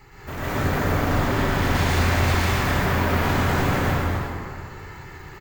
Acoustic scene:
park